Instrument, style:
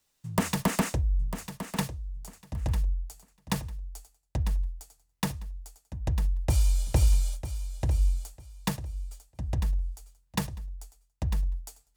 drum kit, hiphop